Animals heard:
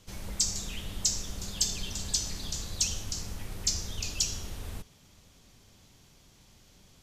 Eastern Chipmunk, Ovenbird, Red-eyed Vireo